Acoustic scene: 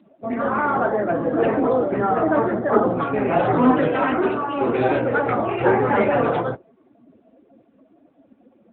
restaurant